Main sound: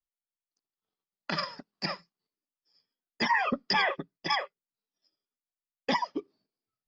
cough